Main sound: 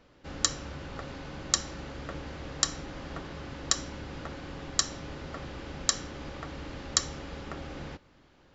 valve